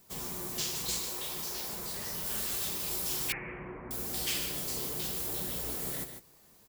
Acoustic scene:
restroom